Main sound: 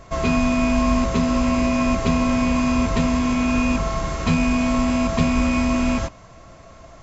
slide rail